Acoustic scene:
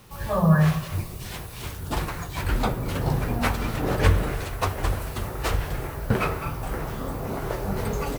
elevator